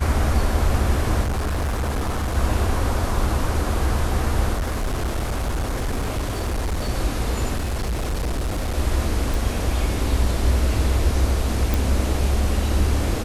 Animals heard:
Song Sparrow